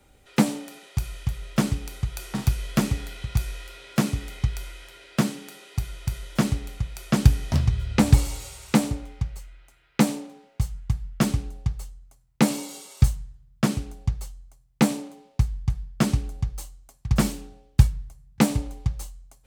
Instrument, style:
drum kit, funk